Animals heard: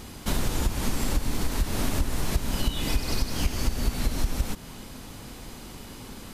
Black-throated Blue Warbler, Ovenbird, Ruffed Grouse